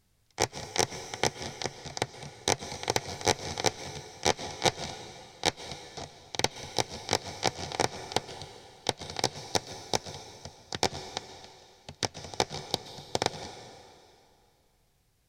I listened to a mouse last year. midnight and the mouse had decided to force a hinder of some kind, probably wood. I have tried to illustrate this annoying sound that went on despite I threw a couple of books to the wall.
animals, annoying, gnaw, mice, nightly, sounds